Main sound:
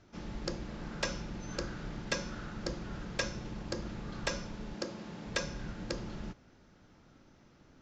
valve